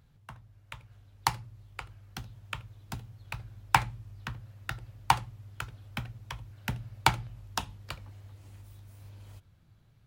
TYPING TINY
Slow typing on a MacBook Pro, clear and simple.